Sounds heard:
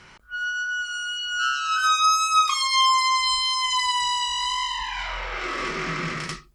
squeak